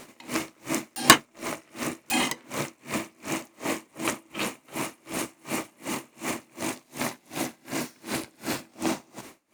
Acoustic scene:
kitchen